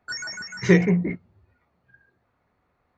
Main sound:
laughter